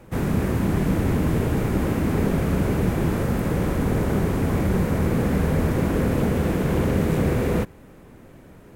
ambience shore village
Ambience. Some seabirds, the shore and a distant road with a passing truck and motorbikes. Captured on a hill nearby coast and village with zoom H4n. Normalized/render in Reaper.
field-recording, coast, ambience, traffic